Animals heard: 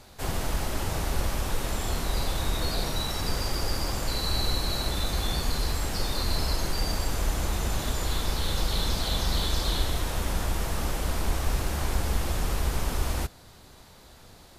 Brown Creeper, Ovenbird, Winter Wren